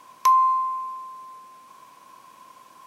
Recorded on an iPad from a musical box played very slowly to get a single note. Then topped and tailed in Audacity.
single-note, pitch-c6